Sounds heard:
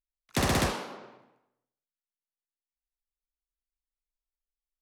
gunshot and gunfire, explosion